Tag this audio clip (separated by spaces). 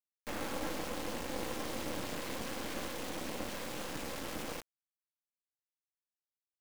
gale gust gusts nature storm weather wind windy winter